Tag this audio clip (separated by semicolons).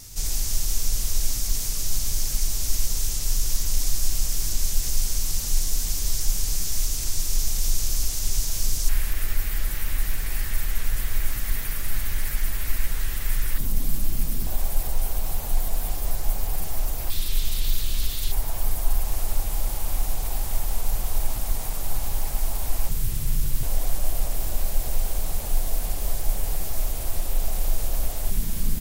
noise; hiss